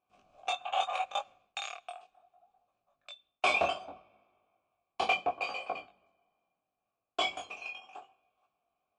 Throwing away glass jars into a container for glass trash.
Recorded with Zoom H2. Edited with Audacity.
trash, junk, throwing-away, glass, recycling